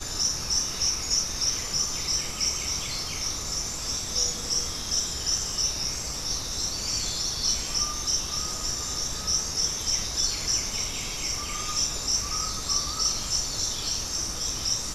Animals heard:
Chestnut-winged Foliage-gleaner, Undulated Tinamou, White-winged Becard